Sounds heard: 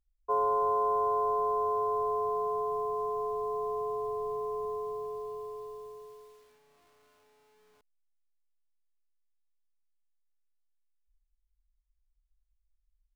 doorbell, door, domestic sounds and home sounds, alarm